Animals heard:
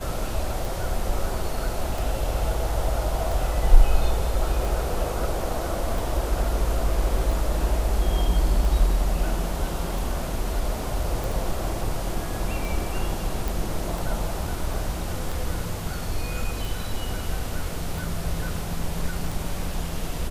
American Crow, Hermit Thrush